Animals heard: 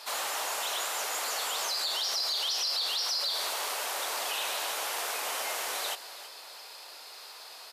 Black-and-white Warbler, Common Yellowthroat, Red-eyed Vireo